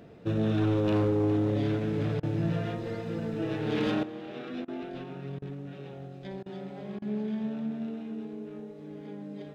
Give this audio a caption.
two tracks of guitar sliding sounds, with lots of panning. I was looking for a 'drunk in bed' effect